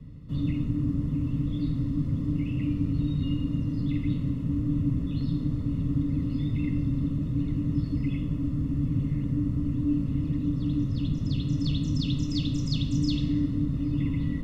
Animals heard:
Hermit Thrush, Ovenbird, Red-eyed Vireo